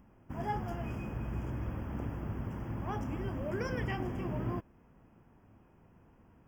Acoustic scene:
residential area